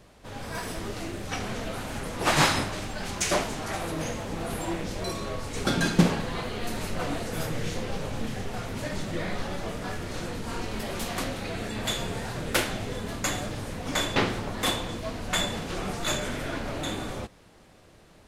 Coffeeshop in Vienna, Austria
Inside a coffee shop in Vienna, Austria. Voices, Ambience. XY recording with Tascam DAT 1998, Vienna, Austria
Vienna, Voices, People, Austria, Atmosphere, Coffee